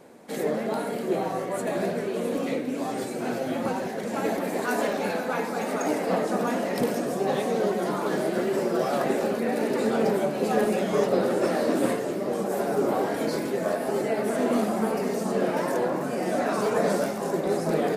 A very noisy crowd of people in a small room